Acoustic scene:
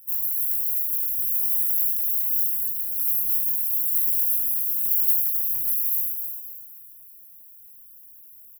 restroom